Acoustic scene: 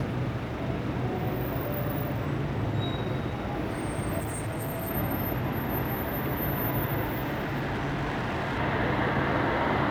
street